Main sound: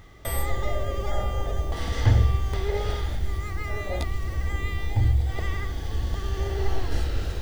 mosquito